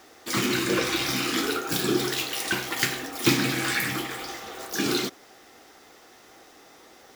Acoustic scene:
restroom